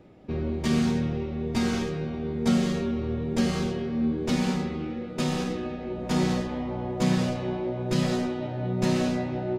Krucifix Productions 2018 Run For Your Life
I created this music for filmmakers and video editors.
cinematic, creepy, design, drama, dramatic, fear, film, films, haunted, movie, movies, music, nightmare, scary, scoring, sinister, sound, sounds, soundtrack, spooky, suspense, terrifying, terror, thrill